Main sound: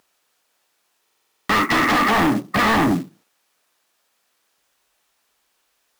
throat clearing